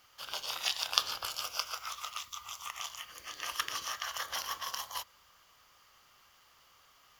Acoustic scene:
restroom